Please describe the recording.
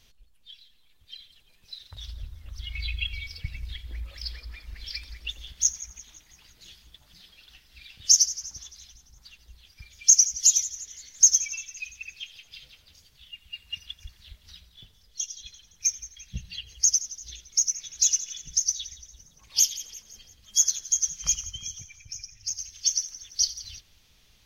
pajaritos hifi
It's a sound of a group of birds which are signing in the early morning.